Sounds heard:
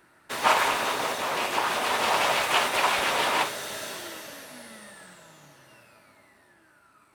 domestic sounds and home sounds